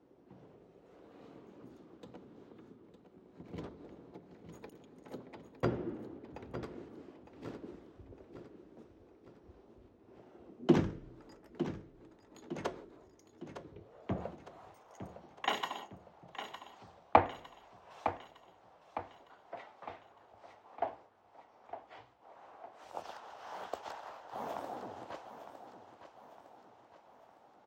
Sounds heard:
door open close, footsteps, keychain, wardrobe drawer open close